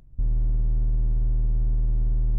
an electronic machine running